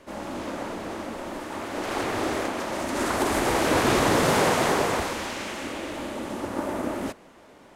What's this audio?
Soft waves breaking on a sandy beach. Recorded at Punta Arena, Baja California, Mexico. Shure Wl183 mics into Fel preamp and Olympus LS10 recorder.